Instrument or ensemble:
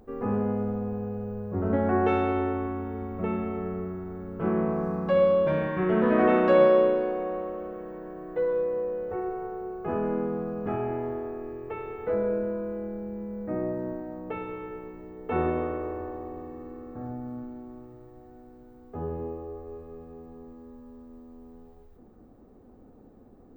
solo piano